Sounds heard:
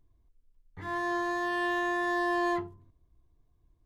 bowed string instrument, musical instrument, music